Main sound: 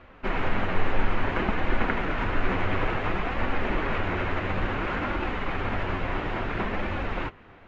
rain